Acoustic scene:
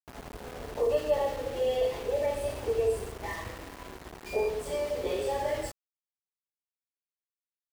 elevator